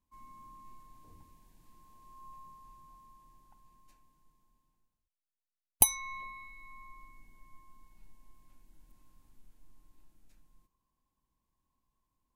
Sound produced with a glass.